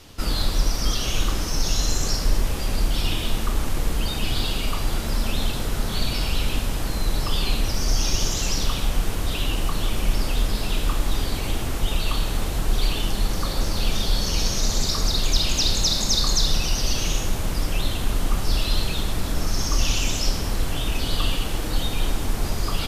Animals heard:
Black-throated Blue Warbler, Eastern Wood pewee, Northern Parula, Ovenbird, Red-eyed Vireo, Unknown Mammal